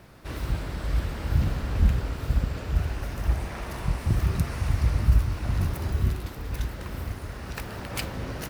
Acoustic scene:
residential area